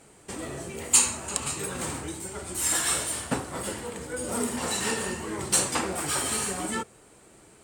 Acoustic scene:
restaurant